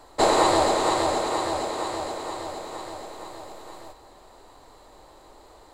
Whoosh snd yt56y
A re-edit of this sound::
Time stretched, delayed, reverbed, then delayed again.